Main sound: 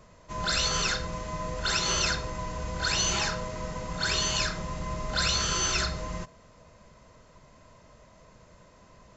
slide rail